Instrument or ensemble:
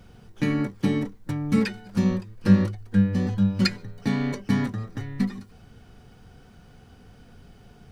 acoustic guitar